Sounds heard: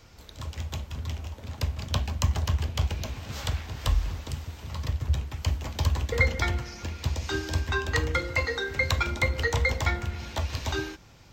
keyboard typing, phone ringing